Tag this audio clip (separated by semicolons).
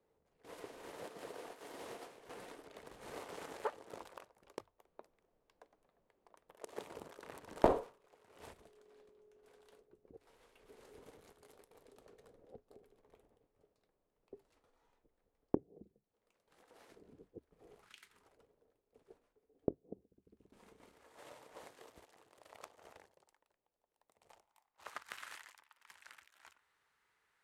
plastic; plastic-packing-bubble; air-pop; bag; wrapping; pop; large-air-pocket; wrap; crackle